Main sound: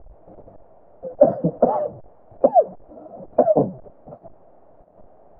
cough